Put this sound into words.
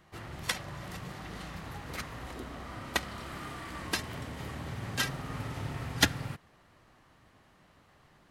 Labour work in Road Mumbai
Sounds recorded from roads of Mumbai.